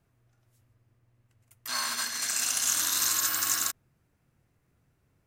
Recorded with a Tascam DR-05. Just an angle grinder spinning.
Field-Recording, Noisy, Power-Tools